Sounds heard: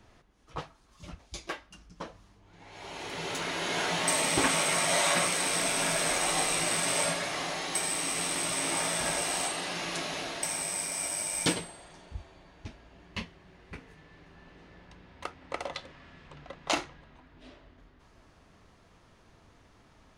bell ringing, footsteps, vacuum cleaner